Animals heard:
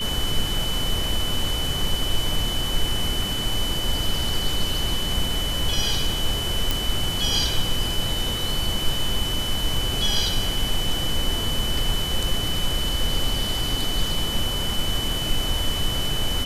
Blue Jay, Chestnut-sided Warbler, Eastern Wood pewee